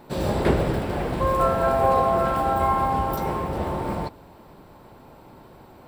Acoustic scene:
subway station